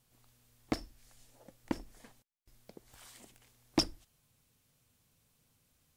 shoes squeaking on a tile floor